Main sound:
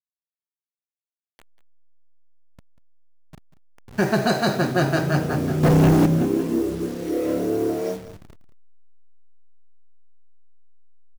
laughter